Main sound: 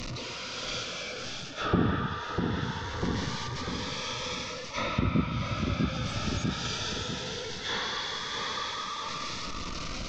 sigh